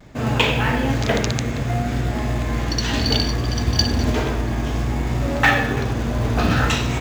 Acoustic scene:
cafe